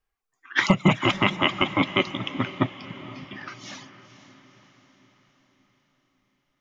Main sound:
laughter